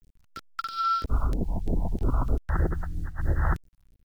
static and backwards samples beeps
clicks, lowfi, humming, machine, computer, modem, glitches, sample